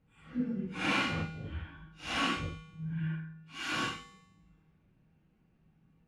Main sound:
sniff